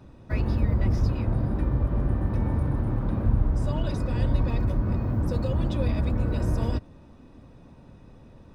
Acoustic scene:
car